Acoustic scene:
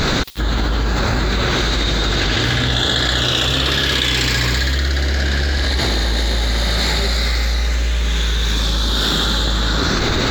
residential area